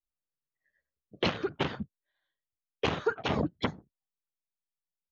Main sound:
cough